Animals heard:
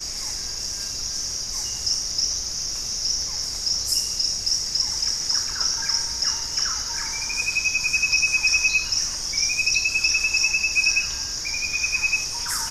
Barred Forest-Falcon, Gray Antbird, Thrush-like Wren